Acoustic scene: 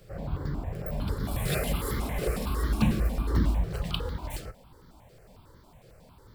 elevator